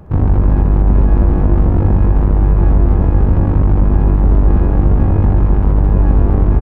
Drones and sequences made by using DSI Tetra and Marantz recorder.
Analog, Synth, Tetra